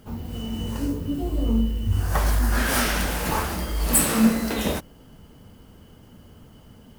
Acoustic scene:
elevator